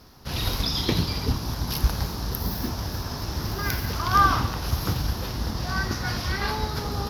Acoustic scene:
park